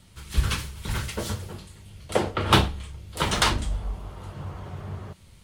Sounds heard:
footsteps, window open close